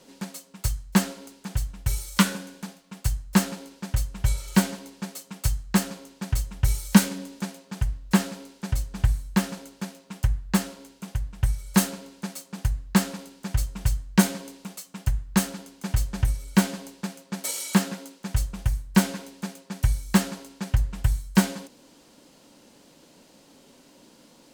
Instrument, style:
drum kit, funk